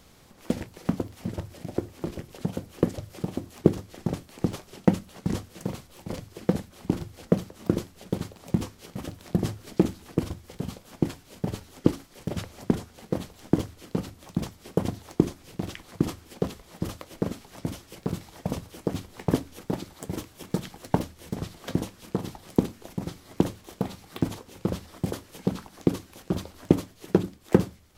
concrete 15c darkshoes run
Running on concrete: dark shoes. Recorded with a ZOOM H2 in a basement of a house, normalized with Audacity.
footsteps, step, footstep, steps